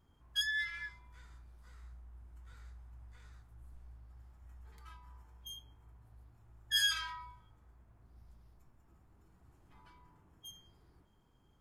recording of a squeaky gate near a cemetery